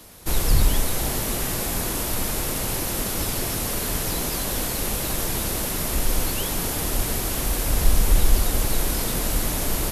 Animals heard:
Hawaii Amakihi